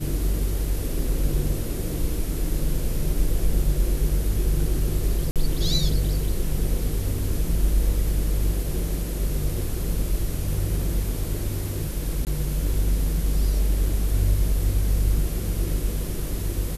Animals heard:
Hawaii Amakihi